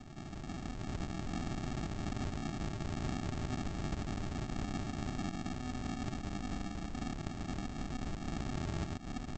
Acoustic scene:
street